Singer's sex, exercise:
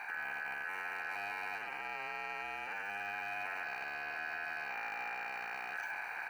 male, arpeggios